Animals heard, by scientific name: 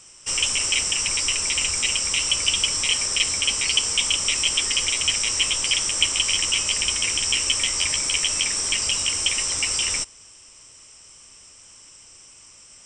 Sphaenorhynchus surdus